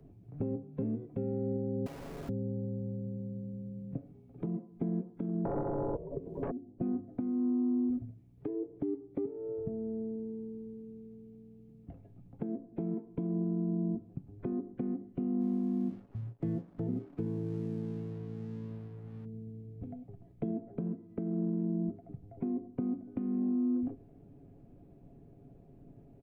Fmaj7 jazzy 120bpm
chords, guitar, jazz